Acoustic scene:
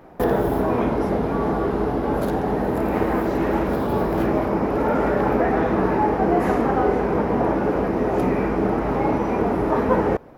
crowded indoor